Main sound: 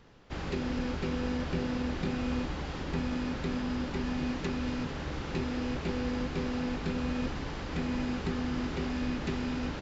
slide rail